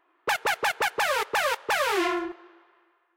Dub Step/ Trap Siren loop
This is a dub step "Skrillex" type loop.
Dub, em, high, HipHop, instruments, kill, loop, loud, native, new, no, peaking, pitched, siren, Skrillex, song, sound, step, track, Trap, type